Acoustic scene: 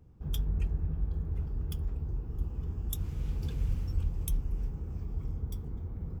car